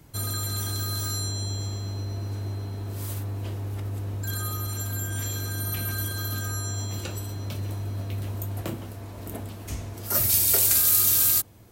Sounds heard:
footsteps, microwave, phone ringing, running water